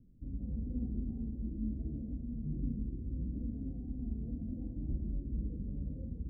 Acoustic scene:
restaurant